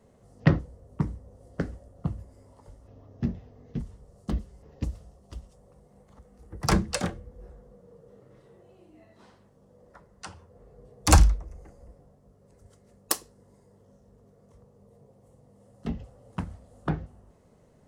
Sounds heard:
door open close, footsteps, light switch